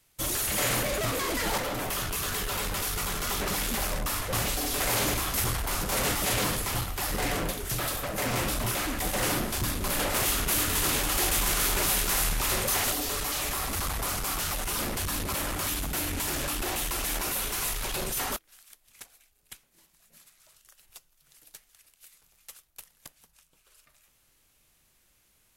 Soundscape LGFR Kylian oscar
French students from
Léon Grimault school, Rennes used MySounds from Germans students at the Berlin Metropolitan school to create this composition intituled " No Title ".